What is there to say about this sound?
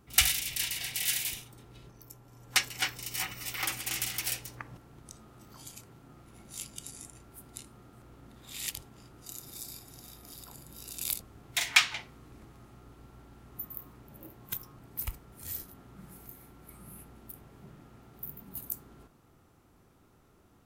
necklace chain on metal table
I dropped a gold chain onto my metal coffee table and then picked it back up again.
chain, clang, clink, jewelry, metal, metallic, necklace, ting, tinkle